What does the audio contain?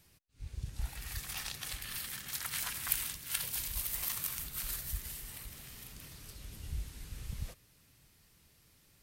Gravel sound
Something being dragged over a section of gravelly ground. The sound recedes as the object is dragged further away.